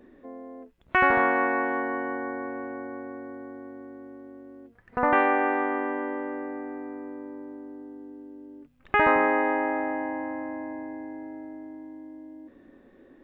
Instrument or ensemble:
electric guitar